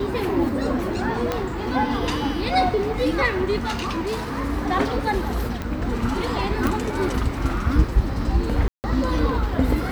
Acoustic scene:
park